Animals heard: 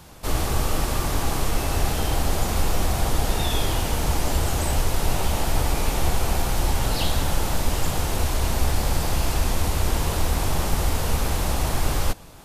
Blue Jay, Hermit Thrush, Red-eyed Vireo